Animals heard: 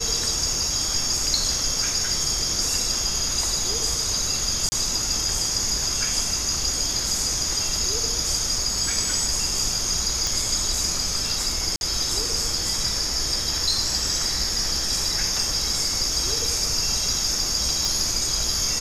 Amazonian Motmot, Hauxwell's Thrush, unidentified bird